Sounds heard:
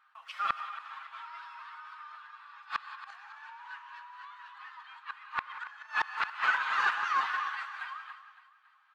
laughter, human voice